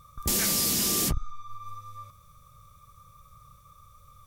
funky voice snippet nagra 01
playing with the switches on my Nagra reel-to-reel - sort of a Ryoji Ikeda kind of thing popped out - I love surface noise, tape compression.. the whole media in fact!
white-noise, beat